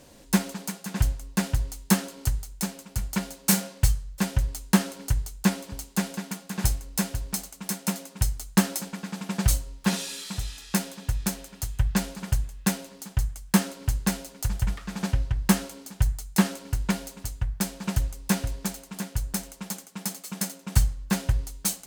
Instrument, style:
drum kit, dance